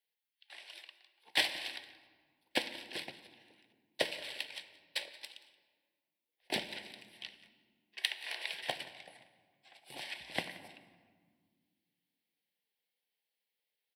Foley sound of "angry packing," throwing objects into a box roughly. No breaking noises or anything over the top. Also suitable for someone rummaging through a clutter of objects or ransacking someone's home. Recorded inside a treated room with a Shure SM58.
pack, ransack, rummage, rustle, unpack